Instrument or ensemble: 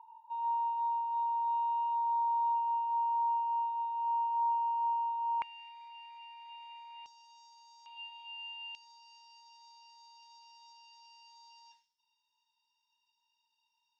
baroque alto recorder